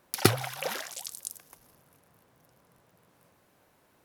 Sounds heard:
water, splash and splatter, liquid